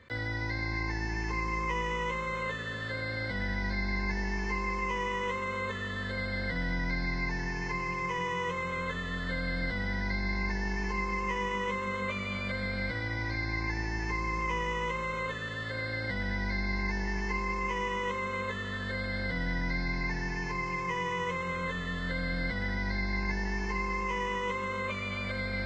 Hypo-Lead-150bpm
Lovely, fluent organ-like synth loop.
Useful as main or background synth-loop.
150bpm, beat, break, breakbeat, dnb, dub, dubstep, floating, high, liquid, long, loop, low, organ, step, synth